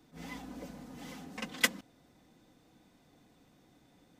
Sound of a seet belt being buckled. Inside prospective. This sound has been recorded with an iPhone 4s and edited with gold wave.
seet, belt, seet-belt